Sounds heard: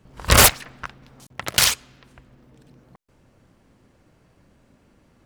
tearing